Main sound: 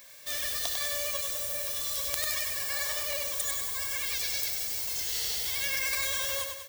mosquito